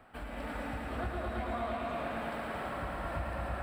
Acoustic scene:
subway station